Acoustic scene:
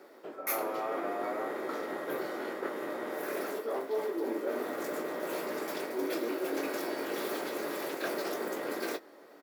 cafe